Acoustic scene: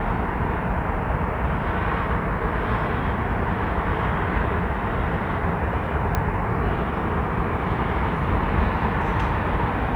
street